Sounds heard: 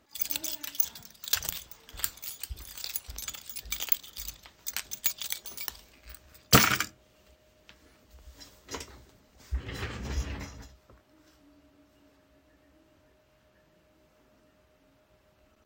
footsteps, keychain